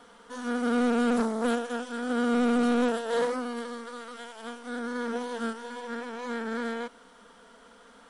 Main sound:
insect buzz